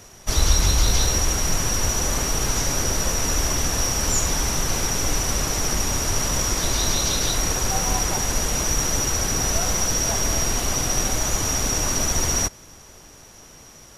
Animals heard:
Cinnamon Bracken-Warbler